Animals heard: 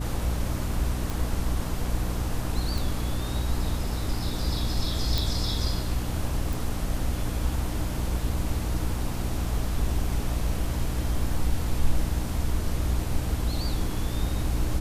Eastern Wood pewee, Ovenbird